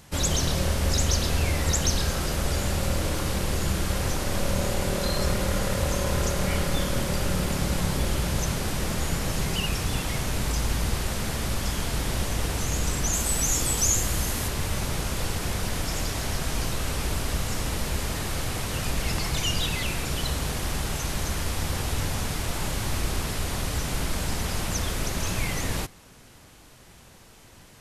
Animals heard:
Cabanis's Wren, Rufous-capped Warbler, Yellow-crowned Euphonia